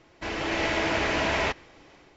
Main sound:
fan